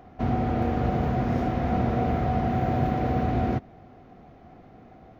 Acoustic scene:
subway